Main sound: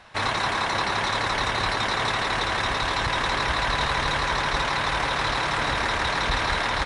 truck